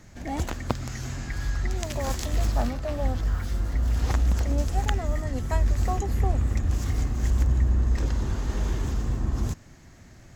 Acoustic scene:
car